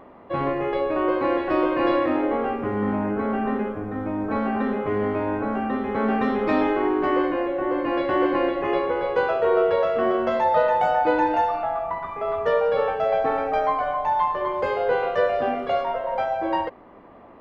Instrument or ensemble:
solo piano